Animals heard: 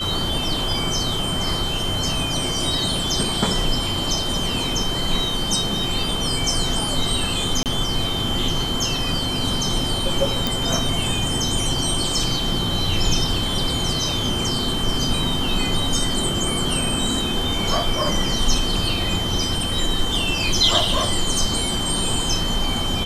Golden-faced Tyrannulet